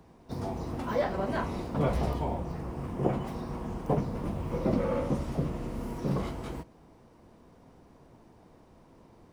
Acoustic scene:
cafe